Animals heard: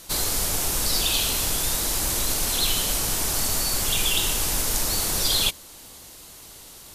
Black-throated Green Warbler, Eastern Wood pewee, Red-eyed Vireo